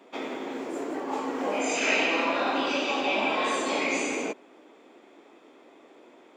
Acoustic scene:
subway station